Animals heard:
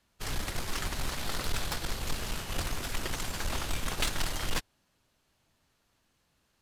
Blackburnian Warbler, Veery